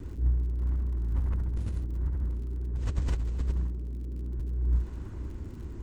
earth combined
This is a harshly manipulated file of rumbling that has been tweaked to the max by plug-ins and various noise making enhancers meant to simulate the sound of impacting. This, combined with the gentle rumble to accentuate
synthetic, stomp